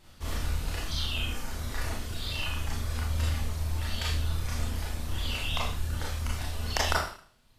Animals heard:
Red-eyed Vireo